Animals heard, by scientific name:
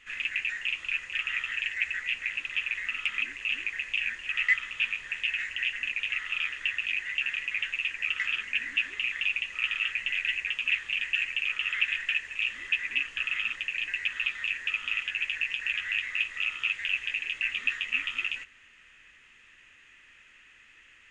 Boana bischoffi, Leptodactylus latrans, Scinax perereca, Sphaenorhynchus surdus